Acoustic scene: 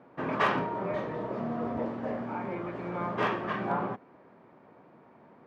restaurant